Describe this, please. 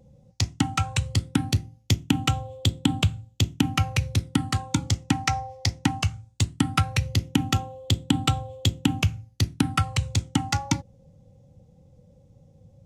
A drum loop from "Solace Within the Cold Steel", written by Eija Risen.